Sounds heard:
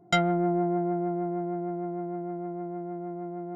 organ, keyboard (musical), musical instrument, music